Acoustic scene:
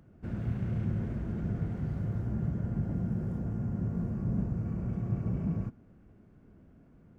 subway